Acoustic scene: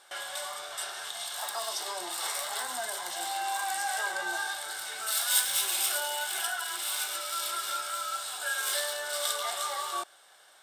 crowded indoor